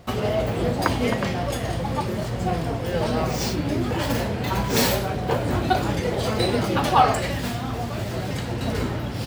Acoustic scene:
restaurant